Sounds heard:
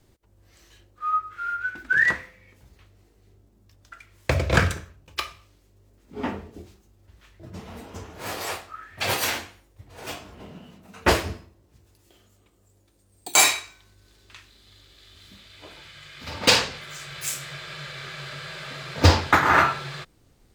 cutlery dishes, wardrobe drawer open close